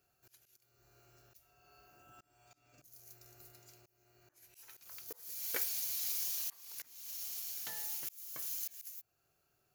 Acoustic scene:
kitchen